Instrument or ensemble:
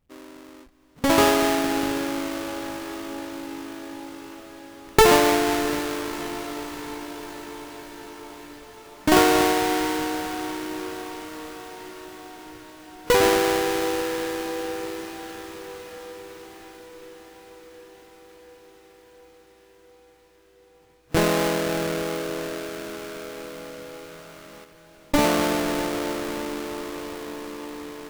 electric guitar